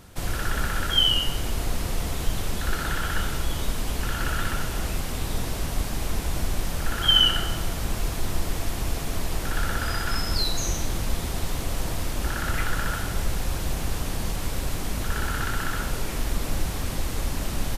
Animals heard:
Black-throated Green Warbler, Downy Woodpecker, Hermit Thrush, Purple Finch